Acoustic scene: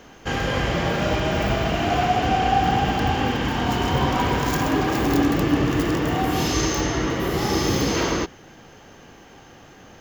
subway station